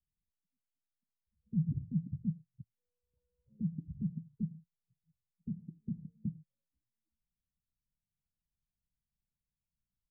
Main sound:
cough